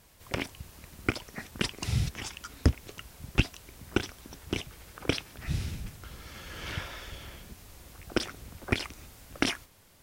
Me making a series of wet, ploppy squishy noises with my mouth. Punctuated by an occasional breath. Made to use as footsteps through squishy mud.
foley, mud, wet